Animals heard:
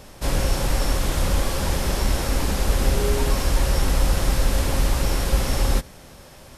White-tipped Dove